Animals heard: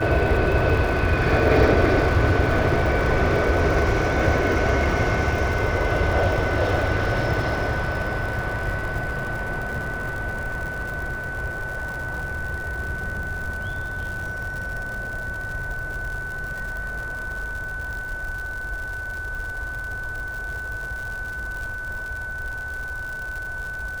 Eastern Towhee